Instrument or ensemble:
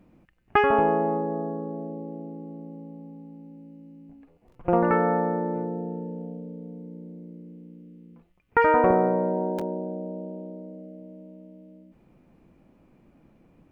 electric guitar